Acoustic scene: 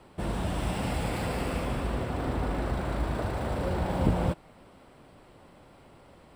street